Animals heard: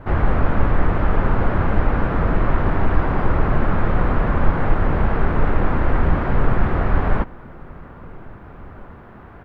Black-throated Green Warbler